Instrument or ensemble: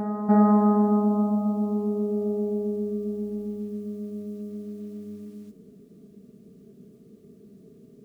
dan tranh